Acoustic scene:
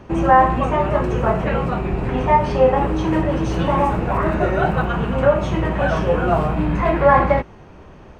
subway